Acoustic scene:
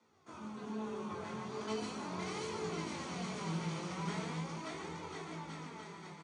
crowded indoor